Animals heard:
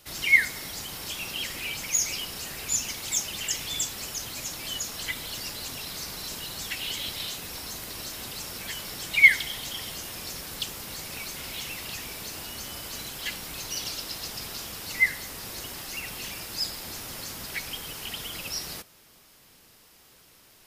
African Black-headed Oriole, Speckled Mousebird